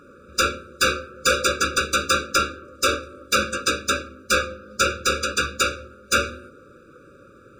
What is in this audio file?
crowd drums 3
Crowd Drum Roll
people, drums, crowd